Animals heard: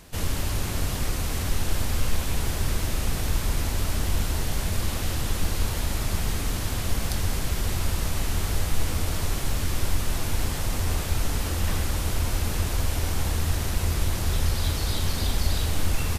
Ovenbird